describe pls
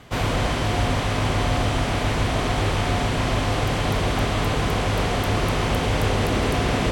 railway station 7
Krakow railway station ambience
rail, railroad, railway, railway-station, station, train, trains